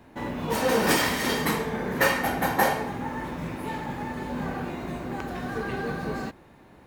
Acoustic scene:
cafe